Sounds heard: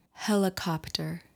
female speech and woman speaking, human voice, speech